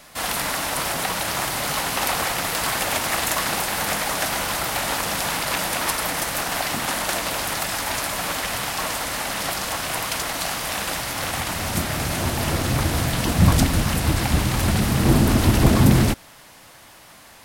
A heavy thunderstorm, mid-afternoon, after a long heatwave. The third and last lightening strike was about 100 meters from the microphone. You can just about hear the click (impulse response) of air being ionized just before the thunder.
wind, summer, thunderstorm, field-recording, rain, thunder, lightening